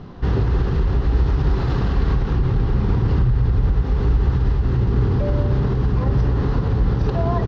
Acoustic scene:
car